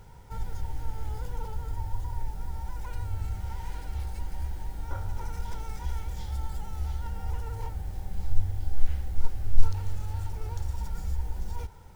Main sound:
mosquito